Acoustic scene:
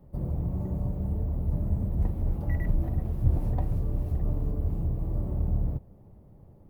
car